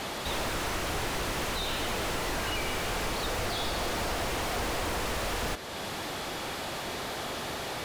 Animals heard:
Blue-headed Vireo